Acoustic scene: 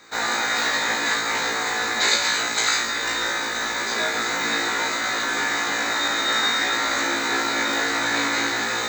bus